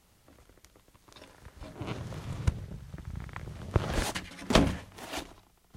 Slide on cloth
cloth, swish, object, metal, hiss, slide, fabric